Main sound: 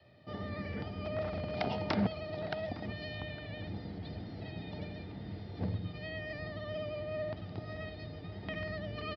mosquito